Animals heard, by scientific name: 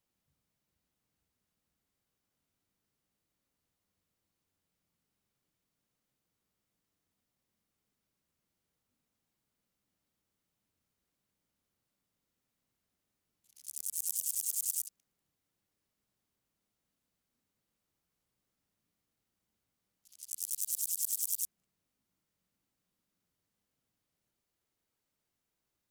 Pseudochorthippus parallelus